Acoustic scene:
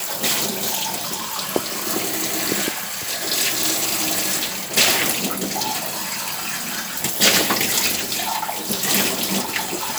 kitchen